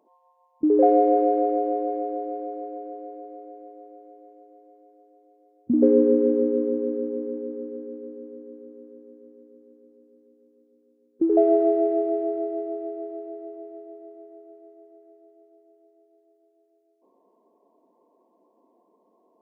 Magic Stars Retro Sparkle
A magic spell or shine sound effect with a retro vibe.